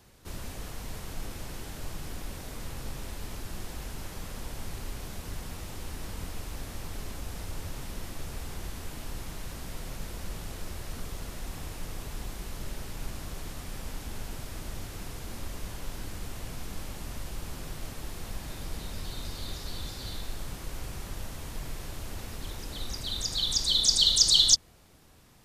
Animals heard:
Ovenbird